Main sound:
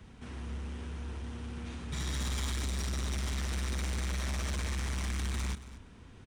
jackhammer